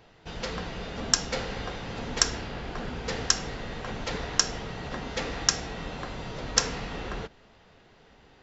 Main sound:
valve